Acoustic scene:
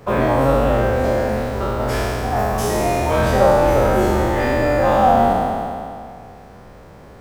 cafe